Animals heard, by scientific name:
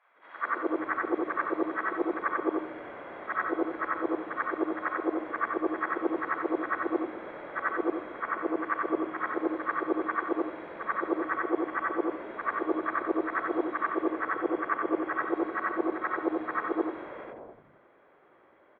Boana faber